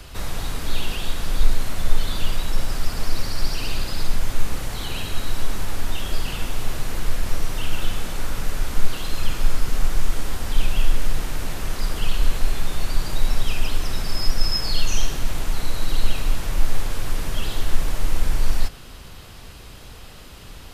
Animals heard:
Black-throated Green Warbler, Ovenbird, Pine Warbler, Red-eyed Vireo, Winter Wren